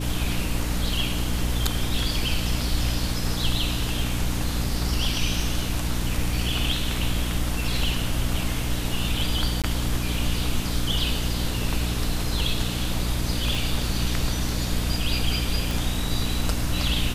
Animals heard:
Black-throated Blue Warbler, Eastern Wood pewee, Ovenbird, Red-eyed Vireo